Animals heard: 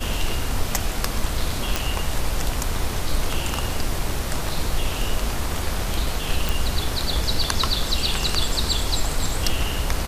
Black-and-white Warbler, Ovenbird, Scarlet Tanager